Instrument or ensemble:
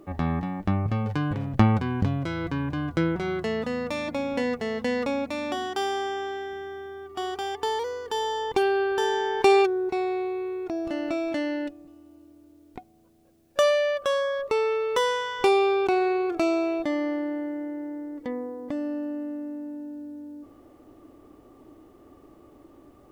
acoustic guitar